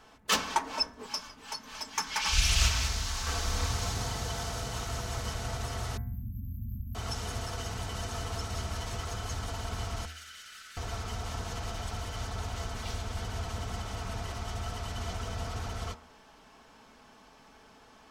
Vintage Cadillac Turn On Off Engine Split to mono and mix to taste
cadillac, car, engine, vintage